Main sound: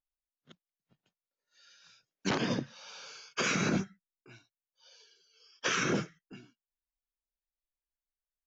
cough